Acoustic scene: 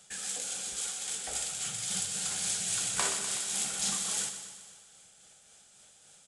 restroom